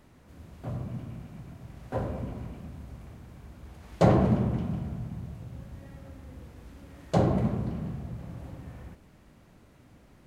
Staircase metal rumble
rumble, impact, metal